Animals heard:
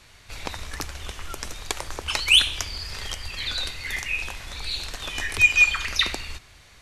Hawaii Akepa, Iiwi, Omao